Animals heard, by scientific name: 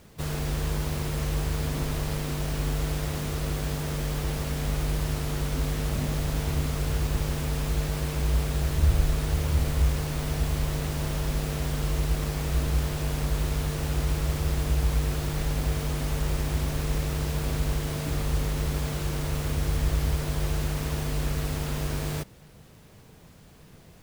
Chorthippus dichrous